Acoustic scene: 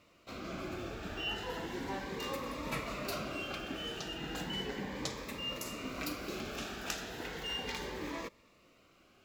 subway station